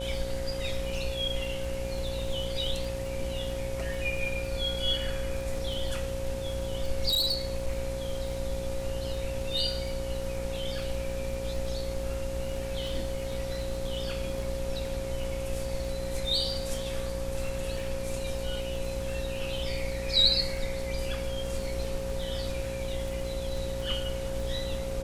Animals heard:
Hawaii Akepa, Iiwi, Red-billed Leiothrix